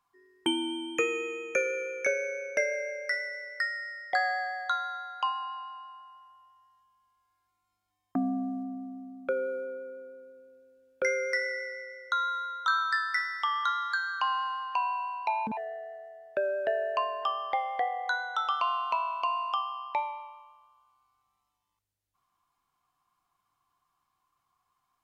Yamaha PSS-370 - Sounds Row 4 - 03
Recordings of a Yamaha PSS-370 keyboard with built-in FM-synthesizer
FM-synthesizer, Keyboard, PSS-370, Yamaha